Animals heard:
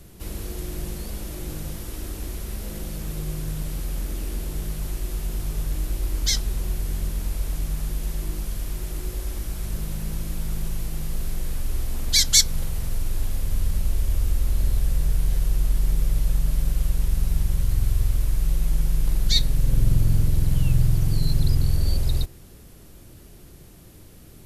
Eurasian Skylark, Hawaii Amakihi